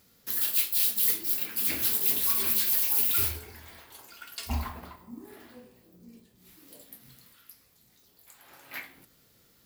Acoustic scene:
restroom